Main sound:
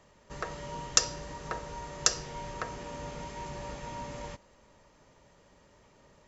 valve